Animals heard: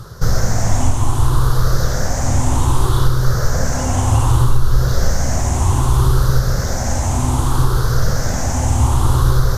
Tufted Titmouse